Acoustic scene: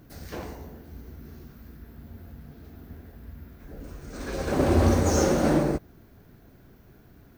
elevator